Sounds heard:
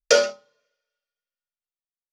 cowbell, bell